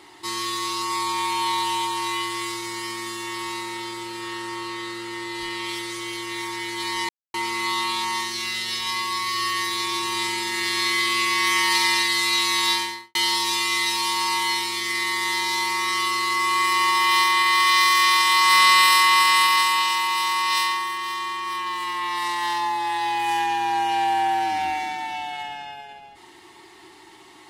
11-3-08 Maunalua Bay Thunderbolt 1000T(super-high)
Monday, November 3rd, 2008. 11:45am. Civil Defense monthly test of a Federal Signal 1000T (3-phase, 5/6 port ratio, "super-high" chopper voltage tap). This siren is located at the intersection of Keahole St. and Kalanianaole Hwy. I was at about 50ft away from it. Used an Edirol R-09(AGC off, LOW CUT on, MIC GAIN low, INPUT LEVEL 22-30) + Sound Professionals SP-TFB-2 Binaurals. Slight clipping: this siren was hard to record. You can also hear the supercharger pretty good as well. This 1000T is the one of the highest pitched ones on the island of Oahu. Sounds like it's gonna explode.
1000t, air, binaural, civil, defense, disaster, emergency, federal, hawaii, honolulu, outdoor, raid, signal, siren, thunderbolt, tornado